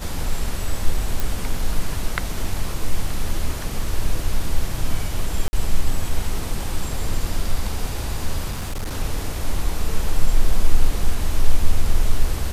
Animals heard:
Blue Jay, Dark-eyed Junco, Golden-crowned Kinglet